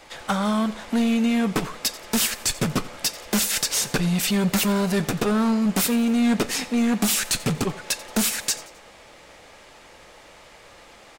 if your mother only knew beatbox
singing and beatboxing at the same time..
mother, if, your, only, knew